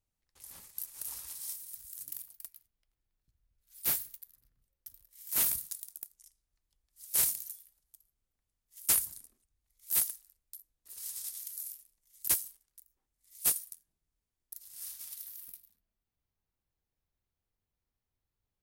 Dropping some seashells into a plastic bag. Recorded in a small room using Zoom's H1
plastic-bag, sea-shell, Foley